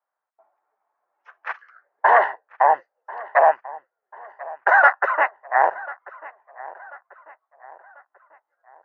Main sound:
cough